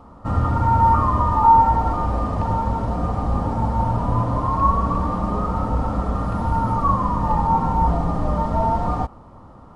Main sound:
siren